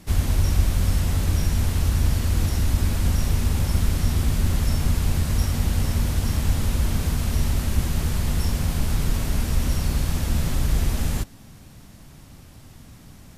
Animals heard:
Black-throated Green Warbler, Blackburnian Warbler, Red Squirrel